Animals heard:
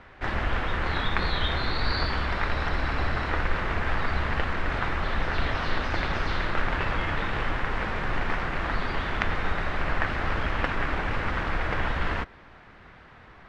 Black-throated Blue Warbler, Eastern Wood pewee, Ovenbird, Pine Warbler